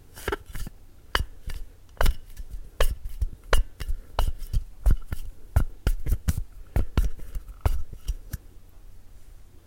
Glass Squeak!
Sliding my hands across a glass jar to make faint squeaking glass sounds. Recorded using an AKG Perception 120 in my home studio.
glass, slip